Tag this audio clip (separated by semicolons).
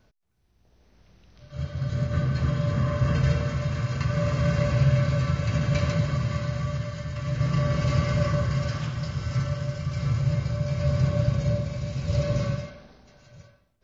vault; drag; stone; field-recording; grind; crypt; foley; sarcophagus; foley-sound; ground; treasure; scrape; grinding; scraping; dragging; heavy; door; floor; basement